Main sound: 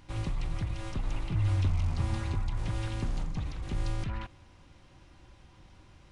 singing